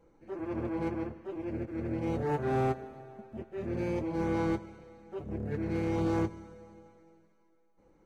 Playing The Double Bass Vibrato Style in FL Studio.
Smooth,Bassy,Soft,Hype,Dreamy